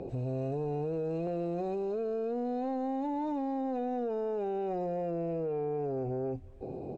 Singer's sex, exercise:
male, scales